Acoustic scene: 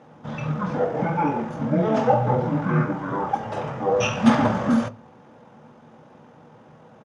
restaurant